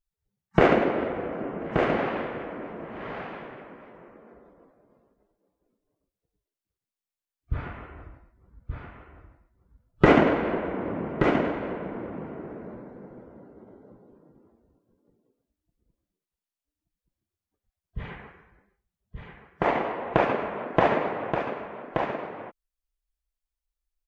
Wide Variety Collection
A wide variety of firecracker bangs that I recorded at midnight on New Years, 2009. Heavily processed.
screamer, firework, new-years, 2009, 2010, fireworks, bang, collection